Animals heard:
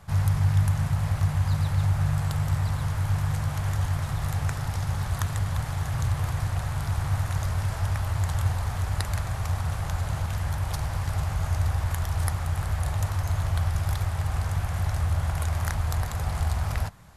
American Goldfinch